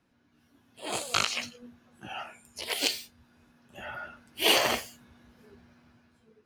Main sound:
sniff